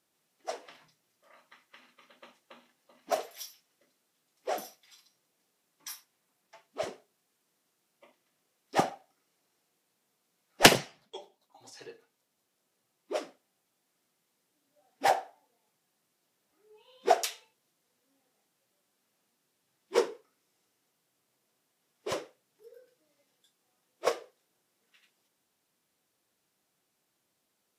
Swing Whoosh
Whoosh sound recorded in a basement in VA, USA. Use for swords, bats, punches and kicks too. Recorded on an iPod swinging a long, skinny, plastic thing.